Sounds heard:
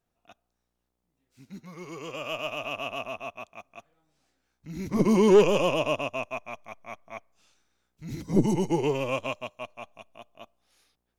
laughter, human voice